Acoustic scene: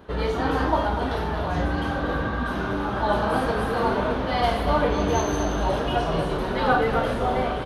cafe